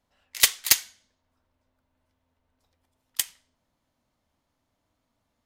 shotgun rack
Racking and dry-firing of my Mossberg 590a1
gun, rack, reload, shotgun